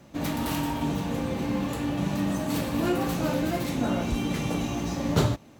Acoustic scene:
cafe